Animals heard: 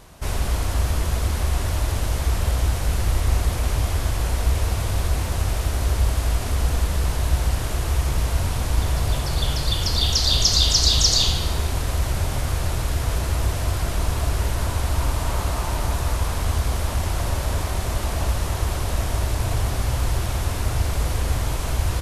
Ovenbird